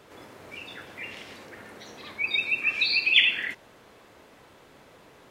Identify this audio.
Nightingales-concert of several Nightingales in QUADRO-short version
This is an extract of the 30 minutes version of:
(This extract starts at 5:21 of the long version)
For further description of the longer version read here:
Used recording gear:
ZOOM F8
4 x Rode NT1 (without "A" = the black ones)
CH1 = FL
CH2 = FR
CH3 = RL
CH4 = RR
The Download-file is a PolyWAV.
If you need to split the file (e.g. to make a stereo file), you can use the easy to use
from Sound Devices for example.
Comments about this atmo-record are welcome!
Zoom-F8, Surround, birdsong, 4-ch, 4-channel-record, nature, 4-channel-audio, Outdoor, Rode, Nightingales